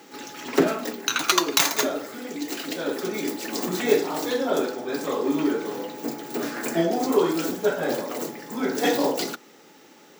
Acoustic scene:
kitchen